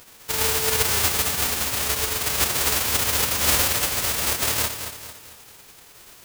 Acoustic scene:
bus